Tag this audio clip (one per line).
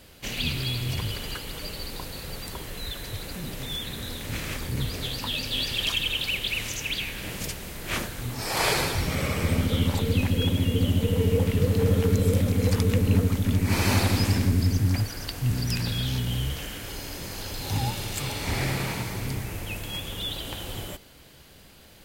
Soundfx
Wild-Animals
Yle